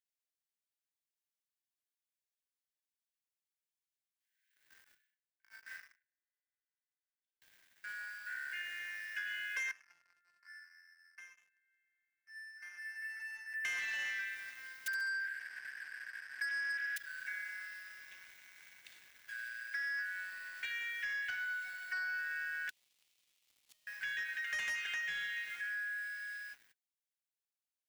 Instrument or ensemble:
solo piano